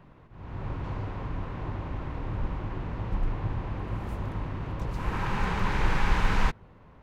Recorded with a Sony PCM-D50 from the inside of a peugot 206 on a dry sunny day.
Driving through the Piet-Hein tunnel in Amsterdam with opening and closing the window.